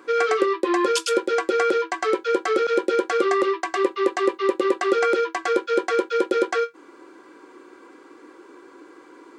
Pan flute and bongos festive melody.
bongos, festive, flute, melody, Pan